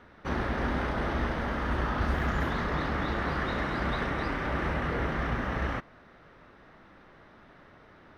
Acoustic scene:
street